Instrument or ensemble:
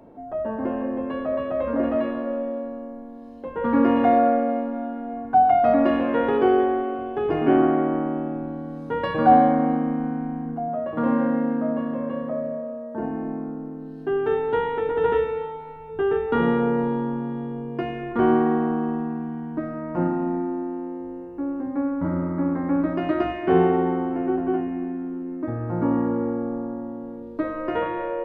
solo piano